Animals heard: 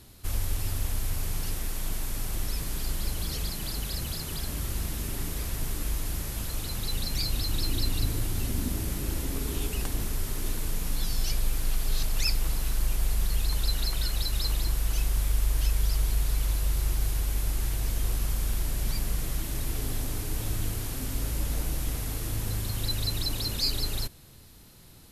Hawaii Amakihi